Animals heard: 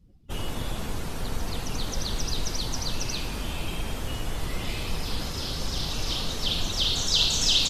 American Robin, Ovenbird, Red-eyed Vireo